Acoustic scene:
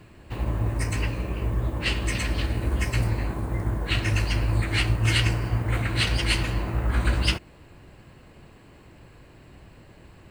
park